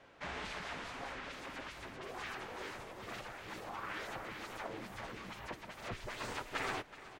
This is an impression of wind. It is created with the Clavia Nord Micro Modular and processed with a Boss SE-50. 'Wind' consists mainly of filtered noise. The filtering expresses the way 'Wind' is formed by the other elements.
ambient, competition, elements, impression, soundscape, synthesizer, wind